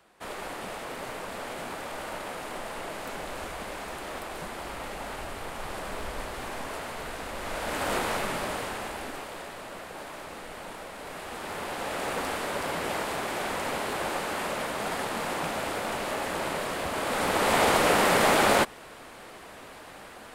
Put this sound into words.
SUBURB RIVER AMBIENCE 01
A river in a suburb closely recorded with a Tascam DR-40